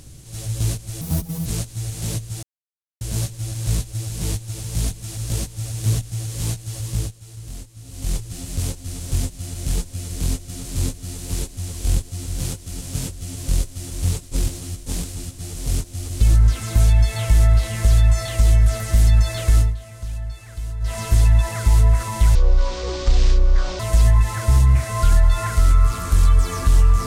forgot what i named this track
This is a track I made to be used as opening credits, closing credits, or background music.